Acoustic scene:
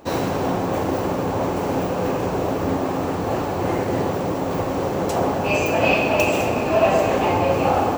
subway station